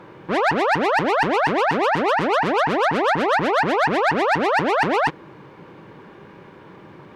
Cartoon-like siren recreated on a Roland System100 vintage modular synth.
cartoon, sci-fi, siren, Synthetic